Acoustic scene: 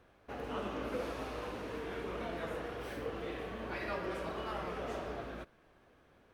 subway station